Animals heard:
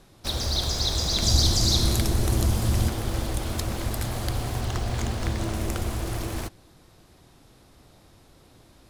Ovenbird